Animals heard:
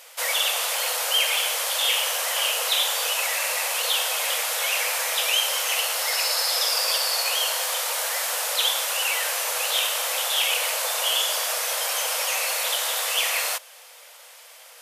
American Robin, Hermit Warbler, Orange-crowned Warbler